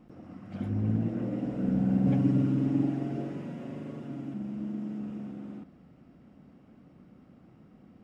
Truck-Diesel 10dodge inside
diesel, inside, truck